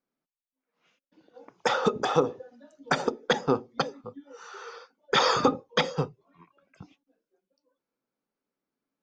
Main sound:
cough